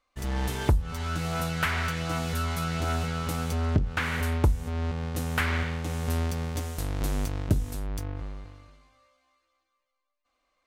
Debe Givu
64bpm, E, loop, minor, music